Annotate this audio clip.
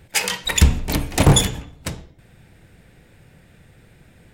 Door close inside04
Closing a wooden door with a squeaky metal handle. Natural indoors reverberation.
door, inside, squeaky